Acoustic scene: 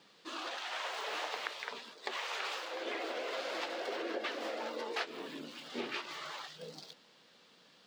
elevator